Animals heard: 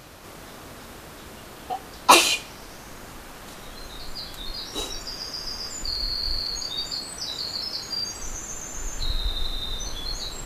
Black-throated Blue Warbler, Winter Wren